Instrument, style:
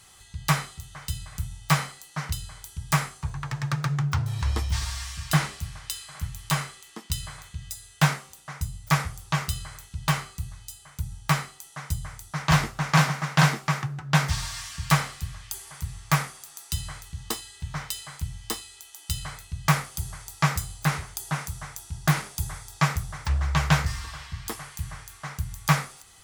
drum kit, funk